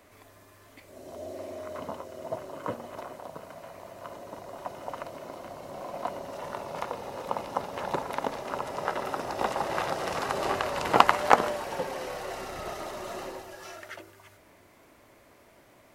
Car on gravel
Car that drives on a gravelroad.
car, road